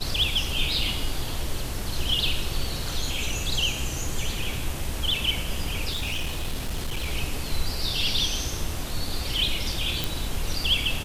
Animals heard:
Black-and-white Warbler, Black-throated Blue Warbler, Ovenbird, Pine Warbler, Red-eyed Vireo